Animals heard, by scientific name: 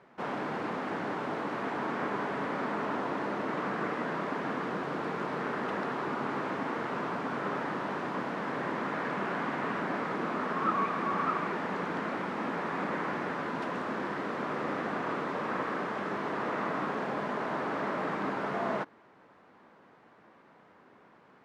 Chorthippus eisentrauti